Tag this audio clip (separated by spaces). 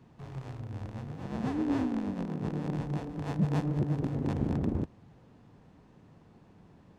drone effect electronic granular reaktor soundscape space